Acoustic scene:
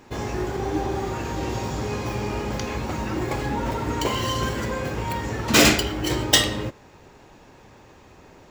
restaurant